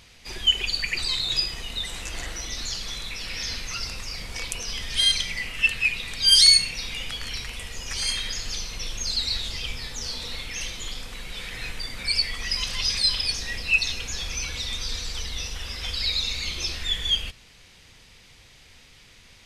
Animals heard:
Apapane, Hawaii Akepa, Iiwi, Warbling White-eye